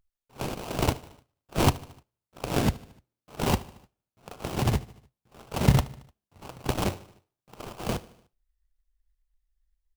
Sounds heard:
tearing